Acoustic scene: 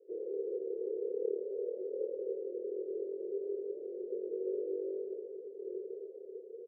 street